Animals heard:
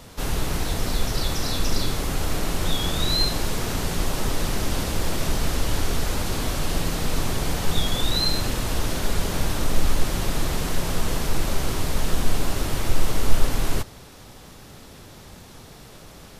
Eastern Wood pewee, Ovenbird